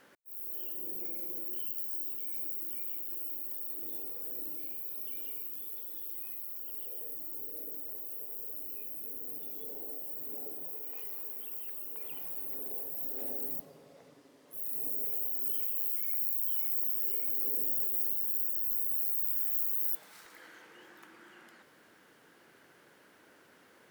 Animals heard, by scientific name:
Roeseliana roeselii